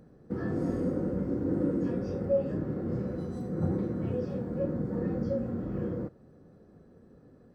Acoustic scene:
subway